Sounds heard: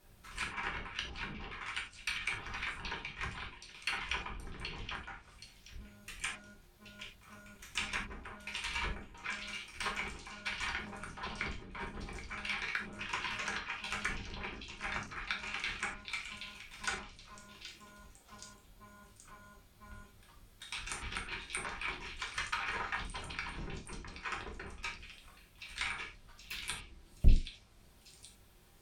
keyboard typing